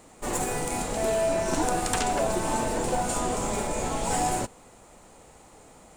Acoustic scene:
crowded indoor